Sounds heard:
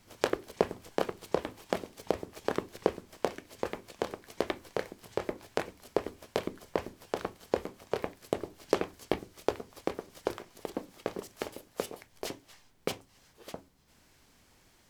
run